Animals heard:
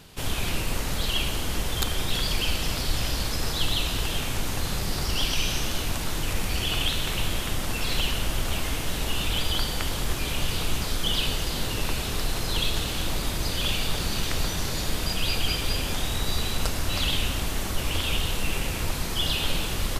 Black-throated Blue Warbler, Eastern Wood pewee, Ovenbird, Red-eyed Vireo